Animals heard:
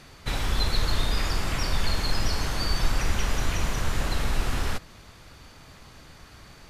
Winter Wren